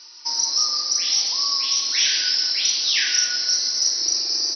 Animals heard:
Hauxwell's Thrush, Screaming Piha